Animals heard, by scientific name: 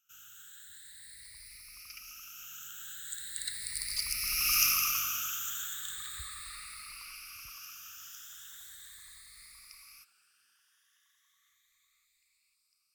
Poecilimon ebneri